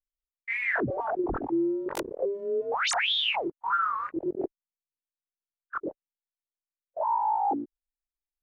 Robot R2D2 Droid
A very own R2D2 droid from the classic Star Wars.